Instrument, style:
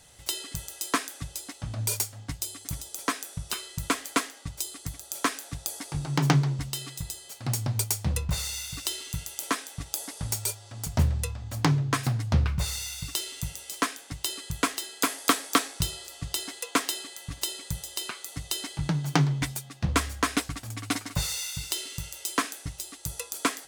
drum kit, latin